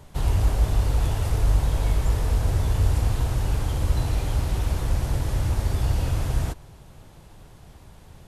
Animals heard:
Red-eyed Vireo